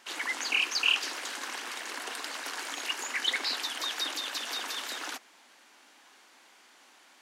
20070504.Sierra.stream.02
A stream in Sierra Morena (S Spain), bird calls (Nightingale) in background
field-recording, nature, stream, water